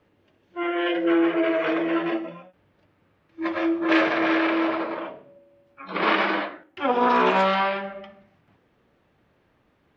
Cadeira arrastando
uma cadeira sendo arrastada.
Cadeira, Moveis, Arrastar